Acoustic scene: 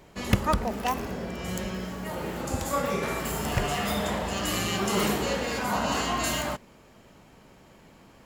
cafe